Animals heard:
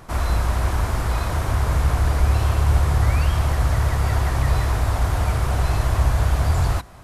Northern Cardinal